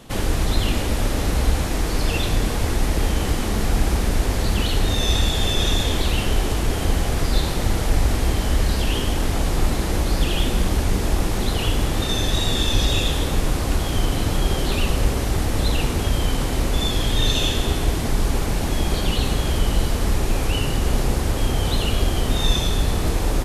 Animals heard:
Blue Jay, Red-eyed Vireo